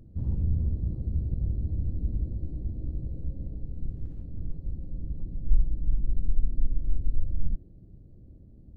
Sound of the earth opening up, something like the end of the world. Made using a whole bunch of filter plugins. Lots of sub bass. If you have a decent bass response, this will shake your windows. For the EarthFireWindWater contest.
armageddon, destruction, earth, rocks, rumble, volcano